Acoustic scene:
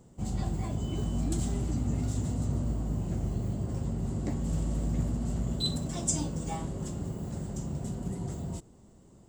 bus